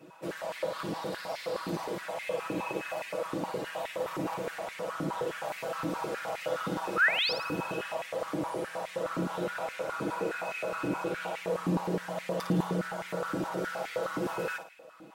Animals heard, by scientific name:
Magicicada septendecim